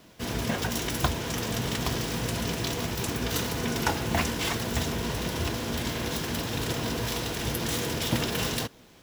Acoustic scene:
kitchen